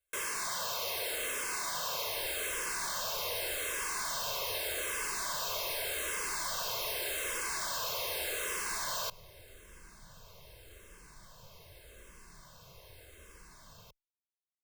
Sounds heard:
trumpet, brass instrument, musical instrument, music